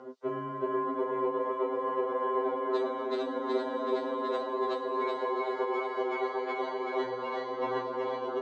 Glitched Piano
Piano Glitch Delay